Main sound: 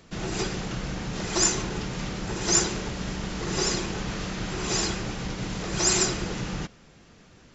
slide rail